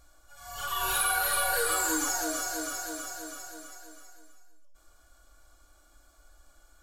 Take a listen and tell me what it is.
having a lot of fun with carla rack whysynth amsynth and zynadsubfx stacking and randomizing them